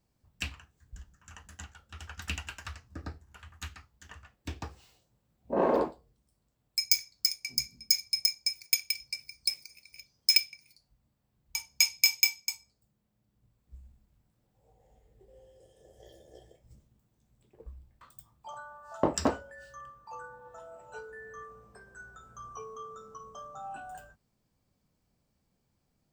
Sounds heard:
bell ringing, cutlery dishes, keyboard typing, phone ringing